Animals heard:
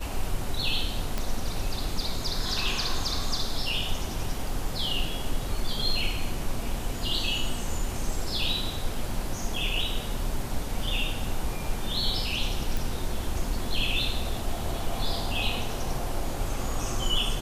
Black-capped Chickadee, Blackburnian Warbler, Ovenbird, Red-eyed Vireo